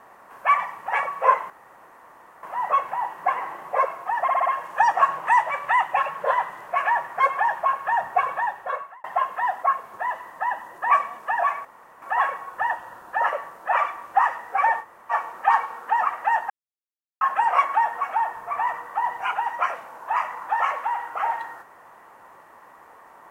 distant-dogs-barking-sound-effect
asdadads, asdads